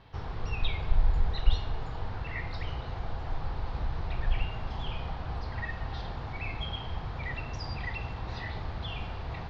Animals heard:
Gray Catbird